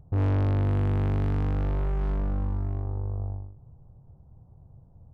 semiq bass hit
dnb, effect, dub, loop, dubstep, wobble